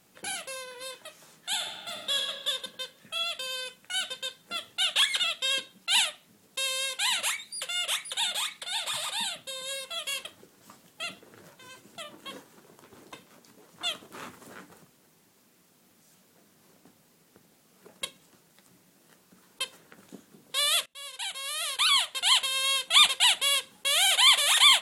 Our dog was playing with one of these squeaky toys.
puppy, dog, field-recording